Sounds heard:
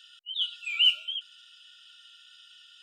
bird, wild animals, animal